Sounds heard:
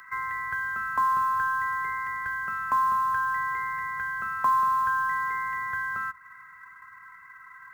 piano, keyboard (musical), musical instrument, music